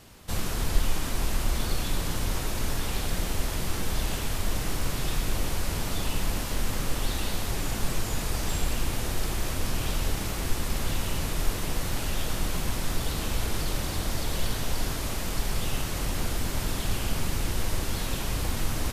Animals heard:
Blackburnian Warbler, Red-eyed Vireo